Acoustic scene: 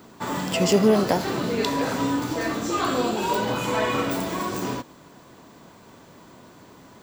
cafe